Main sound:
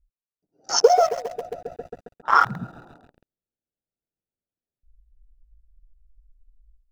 sigh